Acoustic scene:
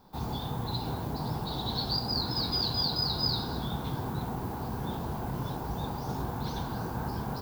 park